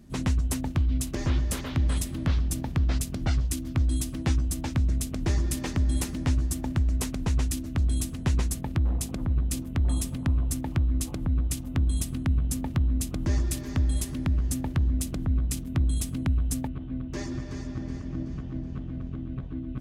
minimal electronic grove Techno loop track
minimal electronic grove _Techno loop track.
synths: Ableton live,Reason
track, techno, electro, kick, sound, sub, bounce, drum, electronic, echo, rave, house, synth, noise, ambient, loop, effect, delay, reverb, minimal, dance, grove, fx, bass